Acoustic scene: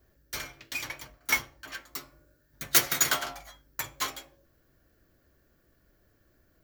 kitchen